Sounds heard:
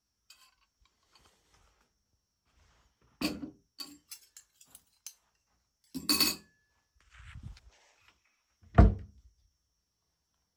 cutlery dishes, wardrobe drawer open close